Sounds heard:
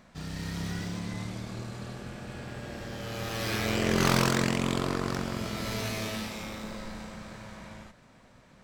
motorcycle, motor vehicle (road), vehicle